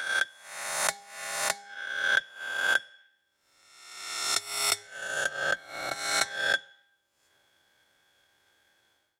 Kitchen Pot 03
This recording is from a range of SFX I recorded for a piece of music I composed using only stuff that I found in my kitchen.
Recorded using a Roland R-26 portable recorder.
Foley, Cooking, Home, Kitchen, Household, House, Indoors, Percussion